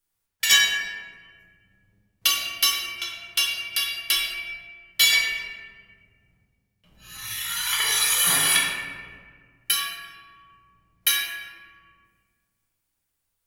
Hollow Metal Pipe Hits
Hit two 1/2" Metal EMT pipes together. Left spaces between sounds of interest.
Might be useful for a train crossing signal, a sword fight, or a blacksmith hammer on anvil.
Recorded on a Blue Yeti Microphone through Audacity at 16bit 44000Hz.